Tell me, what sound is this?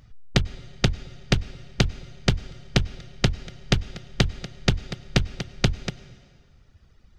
Kick build 125BPM Until
Simple kick build.First half is four on the floor the second half is a build. Used 2 different Kick drums to get the sound.
Kick, Build, EDM